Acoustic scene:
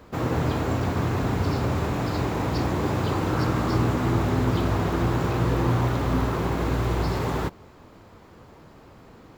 residential area